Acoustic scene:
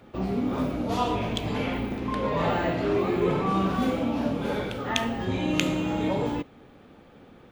cafe